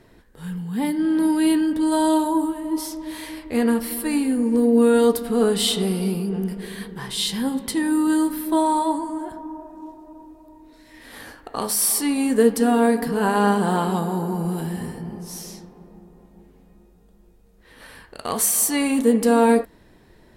female vocal, "dark clouds"
Another vocal clip from my song "the upward swing".
Recorded in Ardour with the UA4FX interface and the the t.bone sct 2000 mic.
woman, female-vocal, singing, female, dark